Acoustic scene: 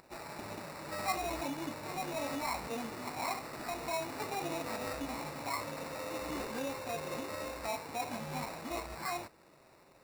bus